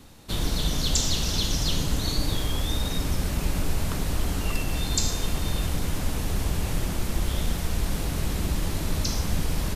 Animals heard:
Eastern Wood pewee, Hermit Thrush, Ovenbird